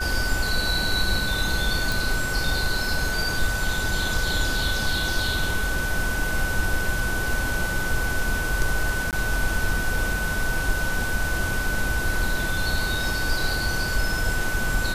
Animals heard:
Ovenbird, Winter Wren